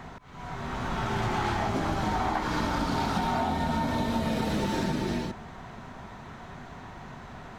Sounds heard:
train, rail transport, vehicle